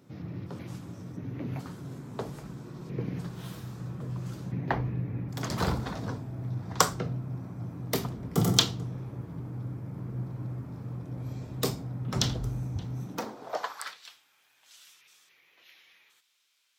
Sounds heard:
footsteps, window open close